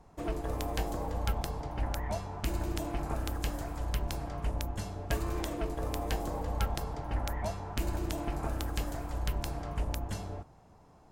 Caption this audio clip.
090 Procrustes rhythm 2 Am
Multi-layered rhythm loop at 90 bpm
atmospheric, percussion, processed, shuffling